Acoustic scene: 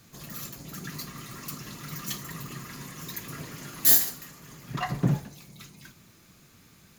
kitchen